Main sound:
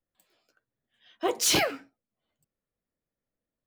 sneeze